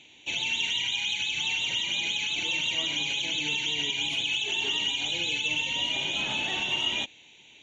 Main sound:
siren